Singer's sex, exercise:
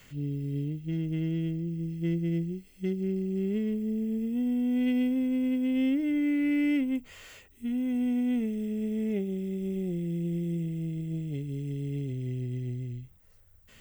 male, scales